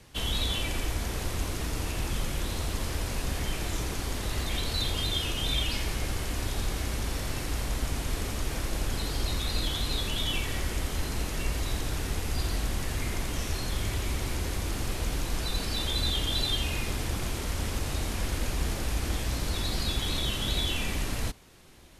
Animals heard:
Veery, unidentified bird